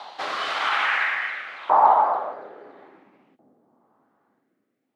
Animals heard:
Ovenbird